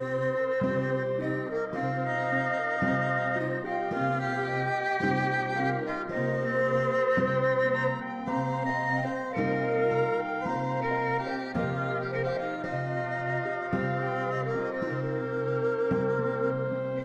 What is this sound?
‘Dry Grassland’ - music loop
I created this short mp4 loop on GarageBand. It has a slow plodding rhythm and an ethnic vibe. Although it has a start and finish it plays well as a loop.